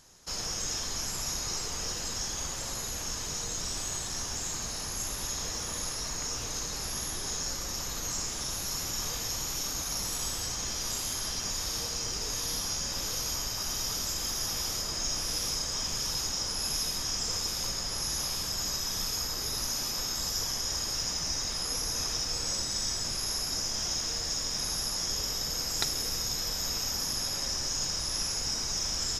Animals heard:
Amazonian Motmot